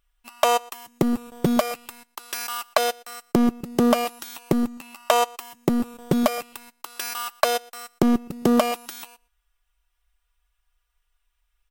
Glitchy StepsDisturbet 102bpm
ABleton Live Synthesis
glitch, loop, drum